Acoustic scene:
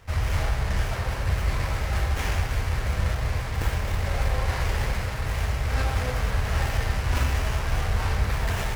subway station